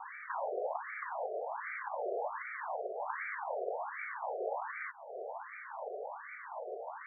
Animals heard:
Eastern Wood pewee, Red-eyed Vireo